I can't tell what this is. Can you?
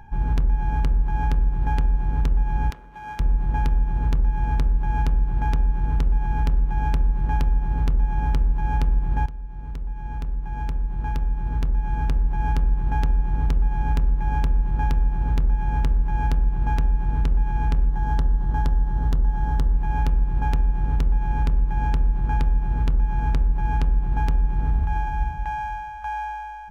techno music loop